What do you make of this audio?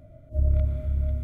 a short clip I picture being used (in a film) the moment that an innocent person becomes aware that an 'evil' presence might be near them, and as the sound plays their eyes shoot hard left and the heart races
horror, creepy, scary, phantom, haunting, spooky, suspense, ghost, evil